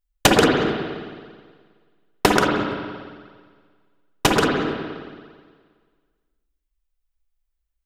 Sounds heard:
gunshot and gunfire, explosion